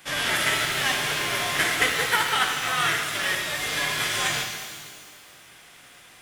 people in tuczno310710
31.07.2010: about 23.00. open-air festival in Tuczno (is a town in Walcz County, West Pomeranian Voivodeship in northwestern Poland) organised by MISIETUPODOBA (artistic association from Poznan). sounds made by talking people, in the background some music. it was after an experimental electro live act.